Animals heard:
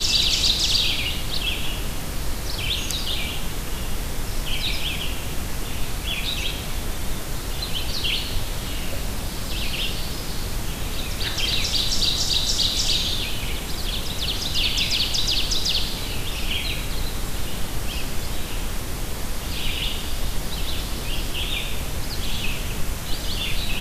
Ovenbird, Red-eyed Vireo